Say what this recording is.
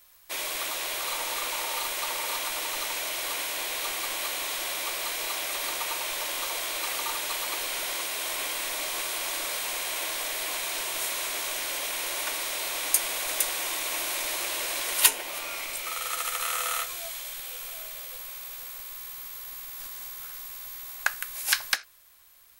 ibm personal system 2 power on self test bootstrapping power off
This is IBM personal system 2 computer powering on, tthen POST, bootstrap and lastly power off.